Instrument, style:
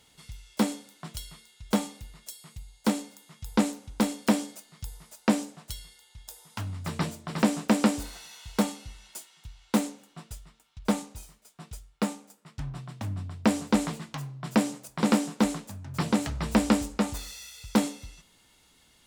drum kit, rock